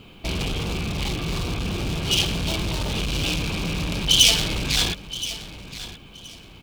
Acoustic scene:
subway